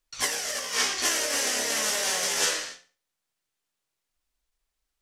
pneumatic drill, with flanger